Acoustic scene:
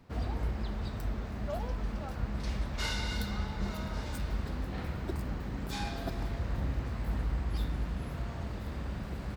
street